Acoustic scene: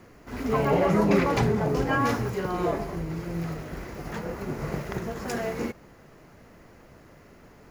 crowded indoor